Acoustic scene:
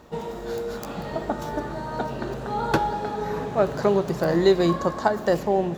cafe